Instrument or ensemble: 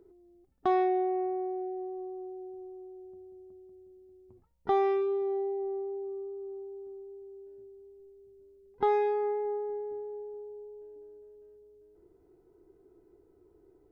electric guitar